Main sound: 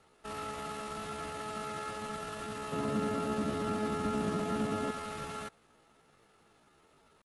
fan